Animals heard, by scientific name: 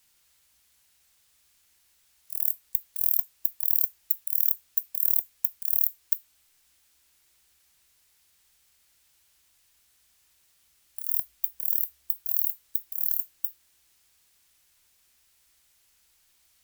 Barbitistes ocskayi